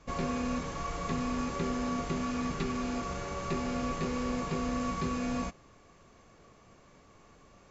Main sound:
slide rail